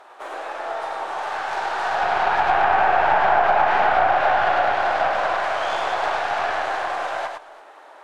A sound of a cheering crowd, recorded with a Zoom H5.